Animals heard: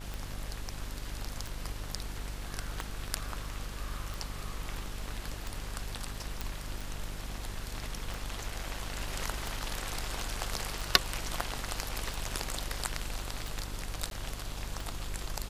American Crow, Black-and-white Warbler